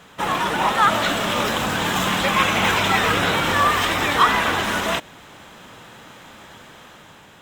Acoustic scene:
park